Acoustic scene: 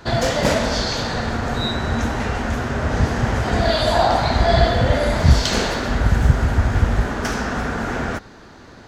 subway station